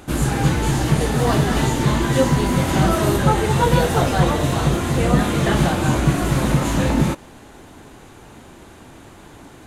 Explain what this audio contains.
Café coffee shop at Ewha university area. Music. People talking in Korean.
20120528